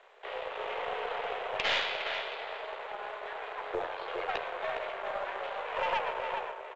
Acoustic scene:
crowded indoor